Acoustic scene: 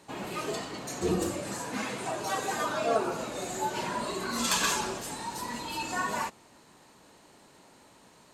cafe